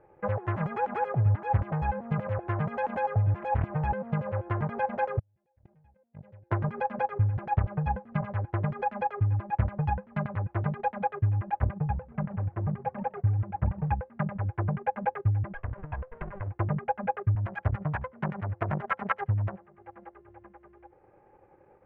DemonSeq PulseLumpers
Square tone pattern being sequenced by the Arduino-based JaxB0x (my own design). The patterns are randomly generated, but repeated in sequence. You choose from difference scales like major, 9th, etc.